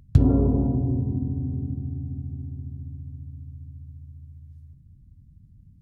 Hitting a metal barrel. Sounds a bit like a cong. Recorded with Shure SM 58.